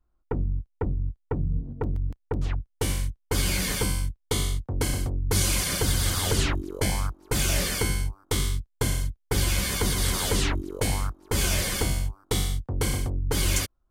Metallic Beat 1
A complex beat that sounds metallic.